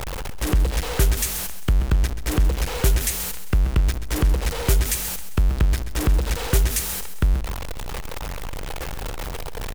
Drum loopHop4 130bpm
drum, electronic, loop